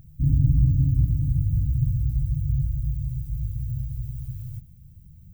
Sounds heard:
boom, explosion